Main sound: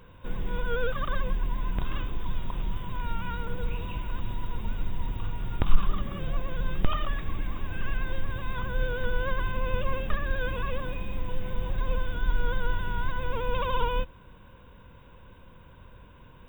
mosquito